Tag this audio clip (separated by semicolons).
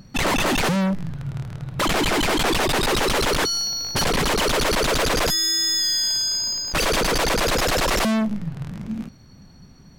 core; just-plain-mental; glitch; rythmic-distortion; murderbreak; bending; coleco; experimental; circuit-bent